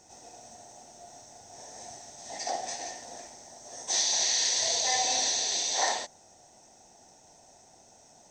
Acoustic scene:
subway